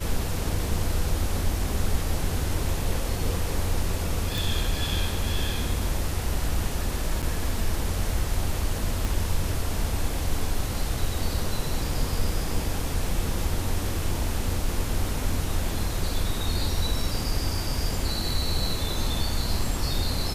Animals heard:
Blue Jay, Winter Wren